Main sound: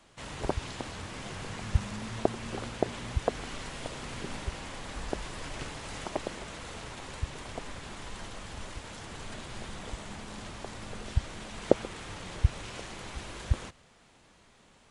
rain